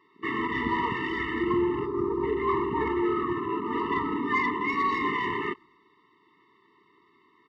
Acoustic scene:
park